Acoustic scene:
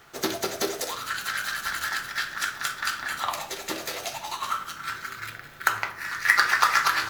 restroom